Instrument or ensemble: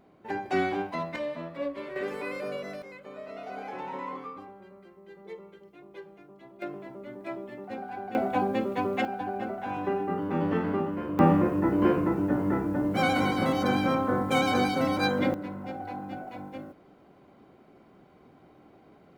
accompanied violin